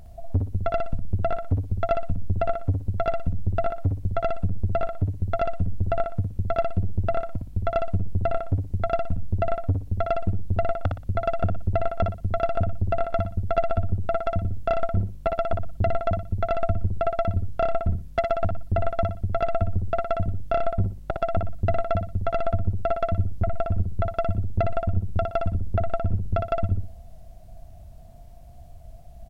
technosaurus rhythm shift 1
While I was playing around with some "extreme settings" on my Technosaurus Micron, this rhythmic structure came out. The bleeps are from the resonance of the 12 pole filter, driven by the LFO. Here, the LFO is driving also the oscillator pitch, resulting in a rhythm shift.
Recorded directly into Audacity through my Macbook internal soundcard.
technosaurus, bleep, microcon, analog-synth, rhythm, LFO